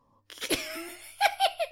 A witchy laugh.